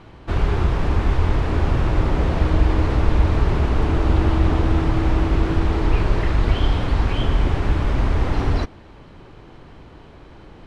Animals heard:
Great Crested Flycatcher, Northern Waterthrush